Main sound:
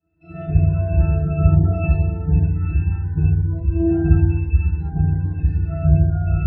violin